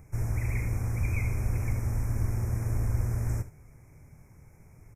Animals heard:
American Robin, Red-eyed Vireo